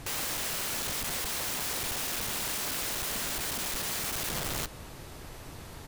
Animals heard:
Red-eyed Vireo